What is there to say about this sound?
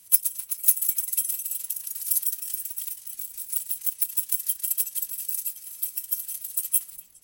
Rattling keys sound (from left to right)
The sound of rattling keys recorded in stereo.
Recorded with Zoom H1 built in microphones.
No eq or any other effect applied.
Enjoy!